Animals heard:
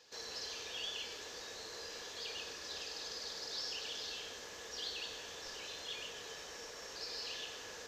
Dark-eyed Junco, Eastern Wood pewee, Red-eyed Vireo, Winter Wren